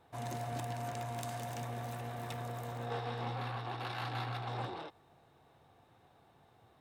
Home office paper shredder shredding personal mail.